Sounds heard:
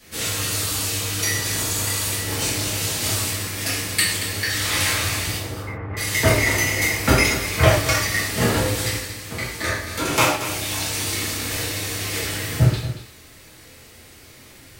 cutlery dishes, microwave, running water